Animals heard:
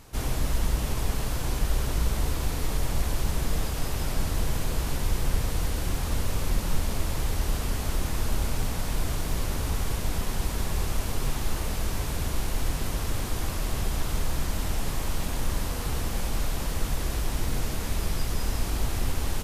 Yellow-rumped Warbler